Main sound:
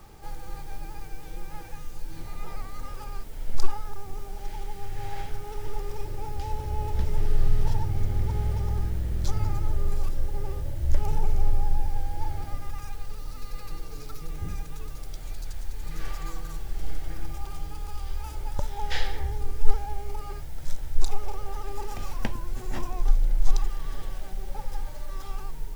mosquito